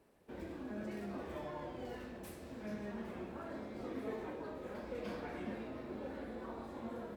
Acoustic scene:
crowded indoor